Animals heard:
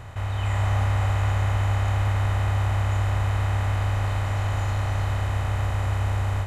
Northern Cardinal